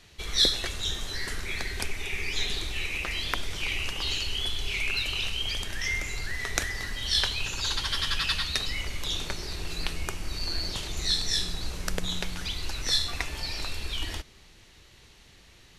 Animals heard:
Chinese Hwamei, Omao